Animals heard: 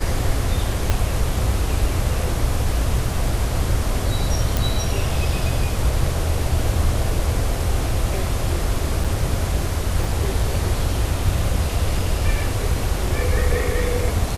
Song Sparrow, White-breasted Nuthatch